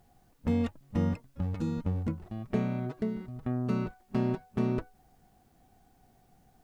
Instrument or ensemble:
acoustic guitar